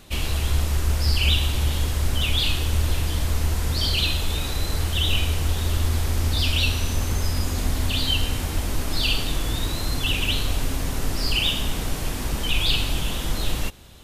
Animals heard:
Black-throated Green Warbler, Eastern Wood pewee, Red-eyed Vireo